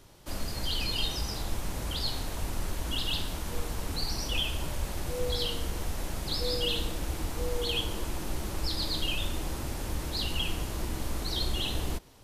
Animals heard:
Mourning Dove, Red-eyed Vireo, Yellow-rumped Warbler